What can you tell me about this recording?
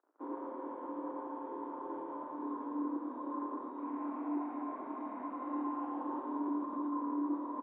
Fubraculator: Another machine used to make transportation pods for the SynGlybits!